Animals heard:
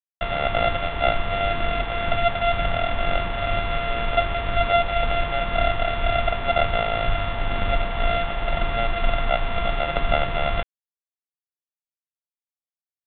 Eurasian Skylark